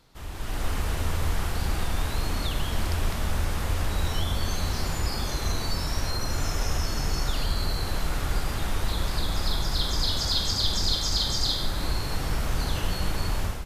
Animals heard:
Black-throated Green Warbler, Blackburnian Warbler, Blue-headed Vireo, Eastern Wood pewee, Ovenbird, Winter Wren